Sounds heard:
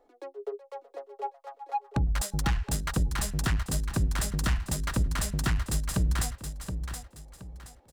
bass drum, drum, percussion, musical instrument, music